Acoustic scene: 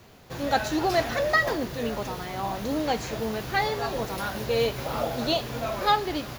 restaurant